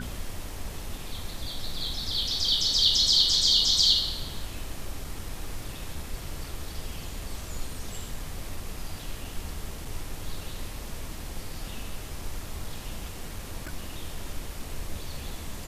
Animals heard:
Blackburnian Warbler, Ovenbird, Red-eyed Vireo